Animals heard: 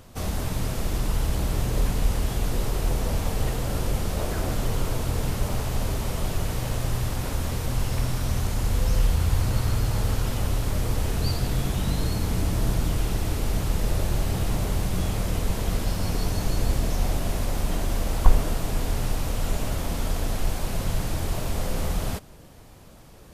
Eastern Wood pewee, Northern Parula, Yellow-rumped Warbler